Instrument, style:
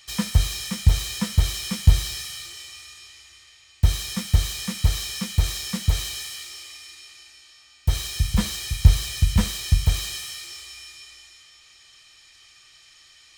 drum kit, rock